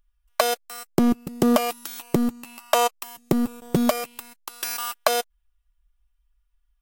Glitchy StepsDisturbet 102bpm
ABleton Live Synthesis
glitch, loop, drum